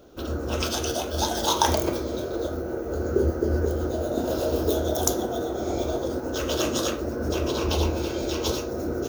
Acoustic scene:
restroom